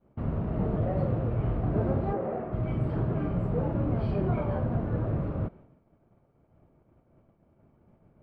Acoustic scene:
subway